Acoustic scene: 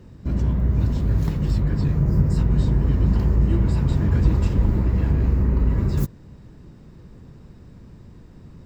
car